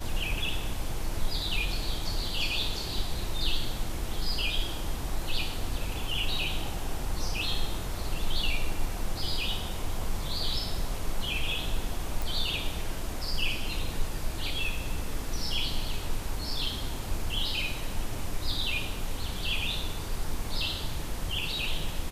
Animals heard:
Ovenbird, Red-eyed Vireo